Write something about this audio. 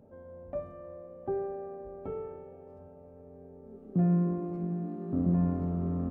BCO - Daylight rising
Piano and choir in an ethereal harmony.